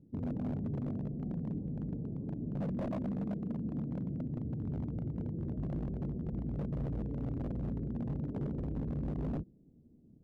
recorded on the atonal festival in berlin kraftwerk. nice athmospheric soundscape